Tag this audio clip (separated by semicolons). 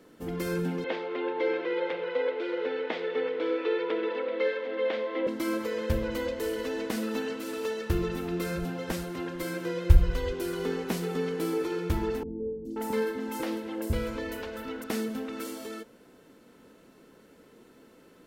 gaming; videogame; video-game; Thoughtful; Philosophical; gamedeveloping; indiegamedev; gamedev; videogames; music; music-loop; games; sfx; Puzzle; loop; indiedev; game